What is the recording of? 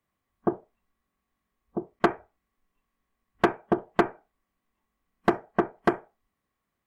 Knocking with knuckles. Recorded with a Blue Yeti.